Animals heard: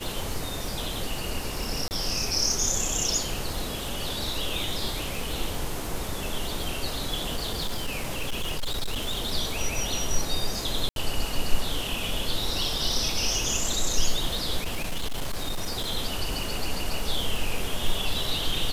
Black-throated Green Warbler, Northern Parula, Purple Finch